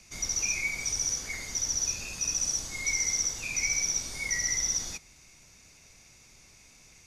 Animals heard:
White-necked Thrush